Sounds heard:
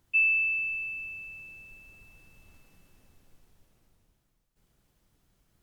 marimba and xylophone, mallet percussion, percussion, musical instrument, music